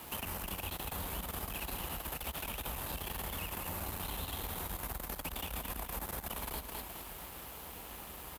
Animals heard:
Red-eyed Vireo